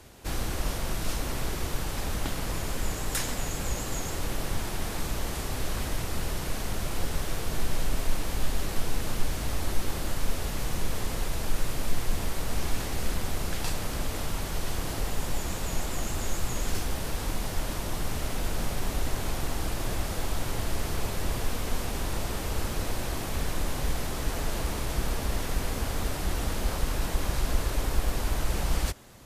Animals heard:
Black-and-white Warbler